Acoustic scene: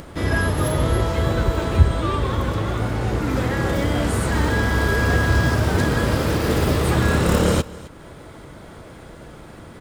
street